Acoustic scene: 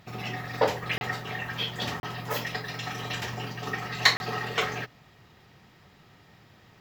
restroom